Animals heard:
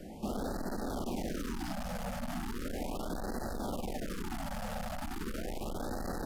Black-throated Green Warbler